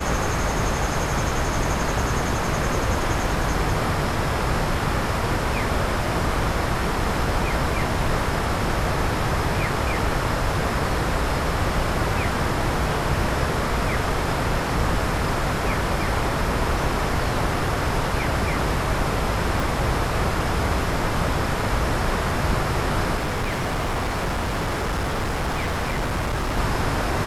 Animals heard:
Black-chested Jay